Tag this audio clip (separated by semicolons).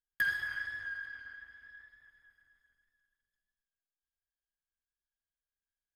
250; asdic; atm; audio; ball; game; manipulated; media; melodic; melodyne; microphone; millennia; note; notes; percussive; ping; pong; preamp; processed; sample; scale; sonar; sport; table; technica; tennis; tuned